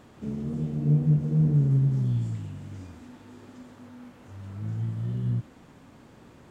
20190323.howling.wind.014
Wind howling furiously, with some bird callings and traffic noise in background.
EM172 Matched Stereo Pair (Clippy XLR, by FEL Communications Ltd) into Sound Devices Mixpre-3 with autolimiters off
weather, field-recording, windy, gusts, howling, wind